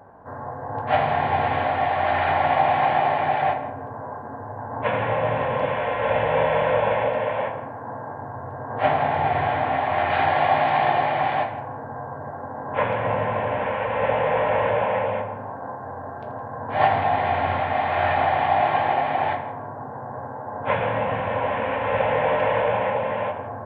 Breathing man machine
The breath of an android, robot, a machine or an alien. created with the plex synthesizer.
alien, android, artificial, bionic, breath, cyborg, galaxy, intelligent, machine, robotic, sci-fi, space, spaceship